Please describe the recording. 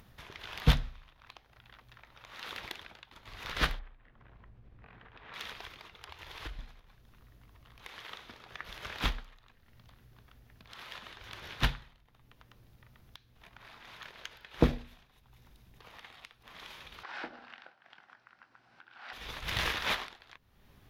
Brown paper bag crumpling, rumpling, wrapping. Recorded with Rode mic on Zoom H4N.
bag, crumple, paper, paperbag, wrap, wrapping